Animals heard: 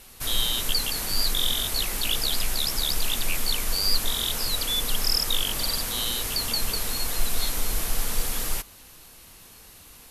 Eurasian Skylark